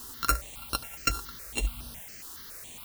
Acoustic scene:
kitchen